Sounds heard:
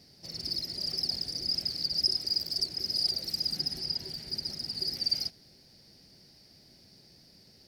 cricket, insect, wild animals, animal